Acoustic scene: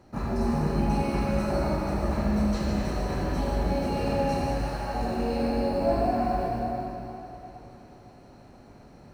cafe